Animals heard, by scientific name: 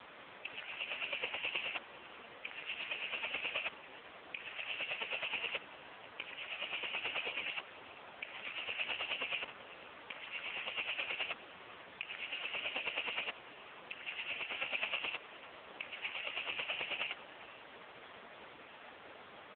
Parnassiana chelmos